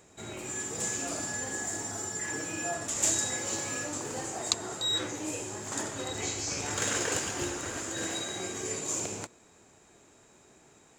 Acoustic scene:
subway station